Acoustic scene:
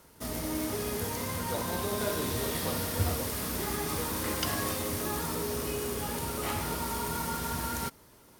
restaurant